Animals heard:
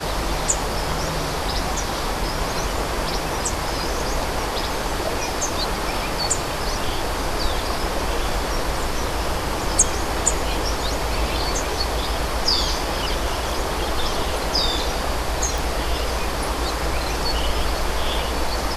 Cabanis's Wren, Social Flycatcher